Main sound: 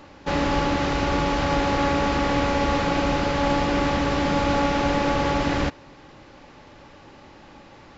fan